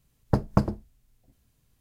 putting minibottle
bottle, down, put, putting